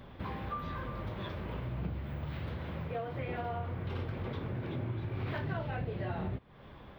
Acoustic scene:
bus